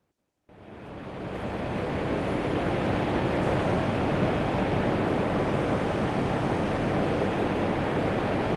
808 St Pancras ambience 2
The general sounds and ambience of a large station - in this case London St Pancras, now beautifully refurbished and with a direct Eurostar connection to Paris and beyond.
ambience, atmosphere, field-recording, london, platform, station, st-pancras, train